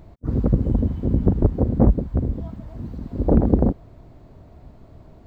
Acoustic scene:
residential area